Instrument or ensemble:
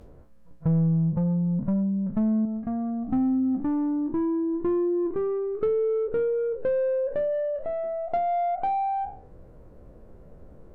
electric guitar